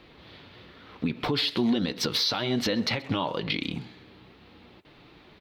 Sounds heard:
male speech and man speaking, speech, human voice